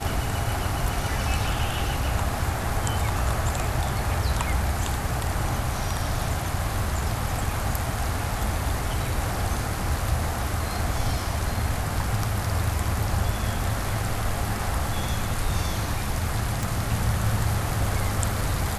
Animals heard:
Blue Jay, Gray Catbird, Northern Flicker